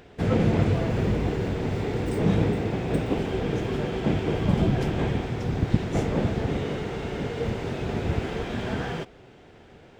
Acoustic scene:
subway